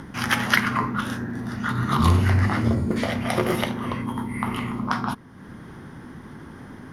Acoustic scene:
restroom